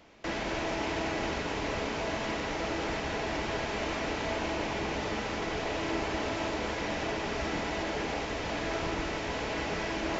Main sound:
fan